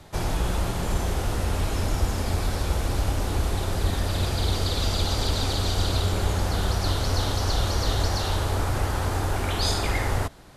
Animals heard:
Gray Catbird, Ovenbird